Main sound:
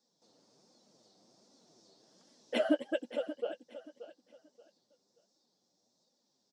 cough